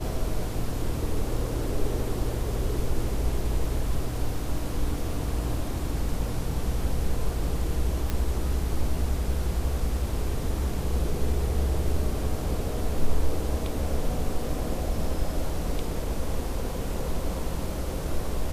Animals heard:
Black-throated Green Warbler